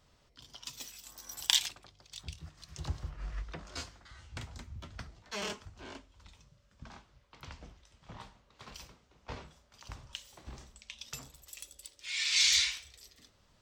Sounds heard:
door open close, footsteps, keychain